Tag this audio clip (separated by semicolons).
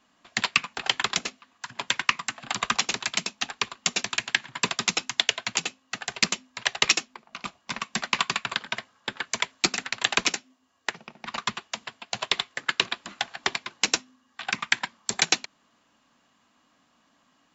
click; computer; key; keyboard; keys; type; typing